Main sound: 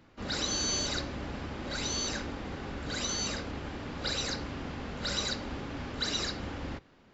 slide rail